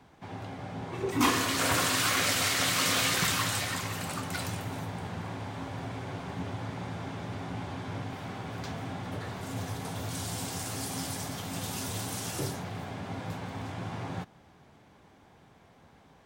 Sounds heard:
running water, toilet flushing